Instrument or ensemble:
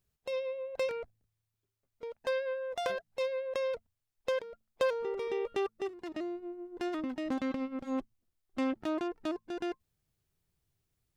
acoustic guitar